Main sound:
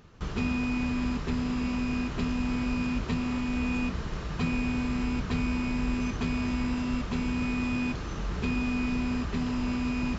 slide rail